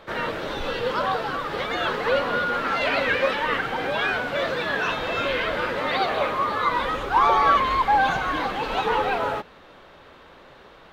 Families Playing At The Beach With Children
R.B. Winter State Park, the beach was packed, June 08, 2014. Sound captured across the lake of families having fun.